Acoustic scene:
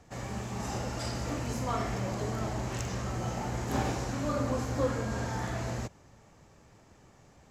restaurant